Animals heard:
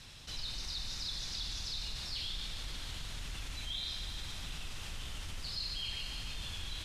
Blue Jay, Blue-headed Vireo, Ovenbird